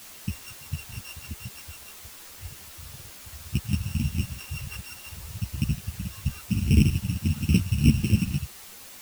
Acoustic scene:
park